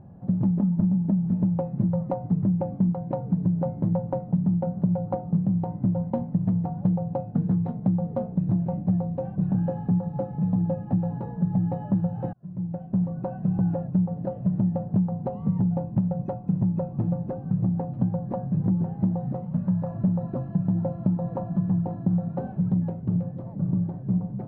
jamaa el fna 2015
This recording is the music performed by street musicians on the Jamaa el Fna square in Marrakesh, 2015
people, H2, field-recording, Zoom, street-musicians, Marrakesh